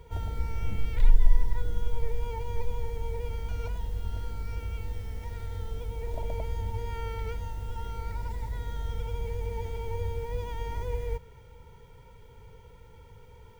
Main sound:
mosquito